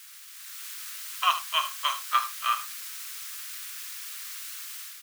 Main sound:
laughter